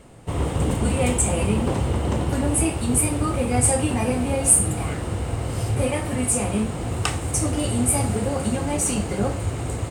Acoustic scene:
subway